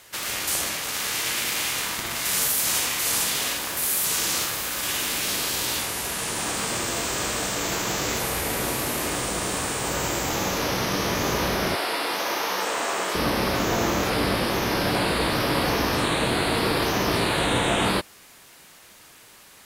Science in a cave washing the walls with noise patterns.
science, sci-fi, sfx, electronic, synth, atonal, abstract, electric, sound-design, weird, sounddesign, effect, static, soundeffect, atmosphere, digital, noise, glitch, fx, wash, ambience